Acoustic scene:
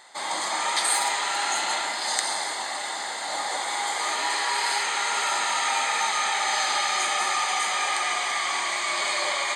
subway